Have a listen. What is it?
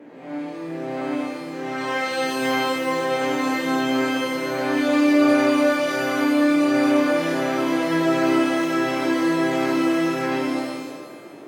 string with main theme